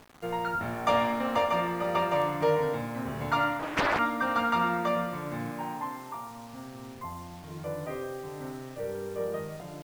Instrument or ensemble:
solo piano